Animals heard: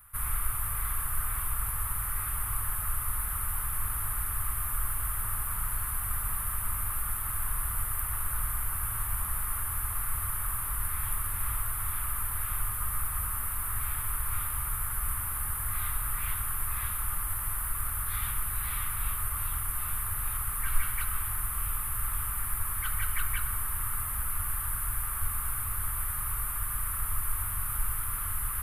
American Robin, Steller's Jay